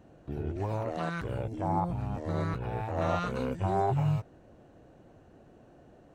ahh eee ohh
Another silly bit, using only my voice and a delay plugin. Recorded into Logic Pro X.
cartoon, effects, funny, silly, vocal